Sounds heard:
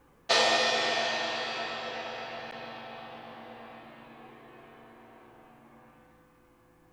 crash cymbal, cymbal, percussion, musical instrument, music